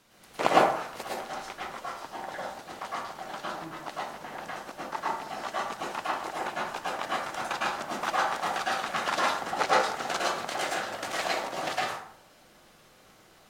Horses walking on a gravel road in the PaloAlto hills.
Hooves, Horses, Hoofbeats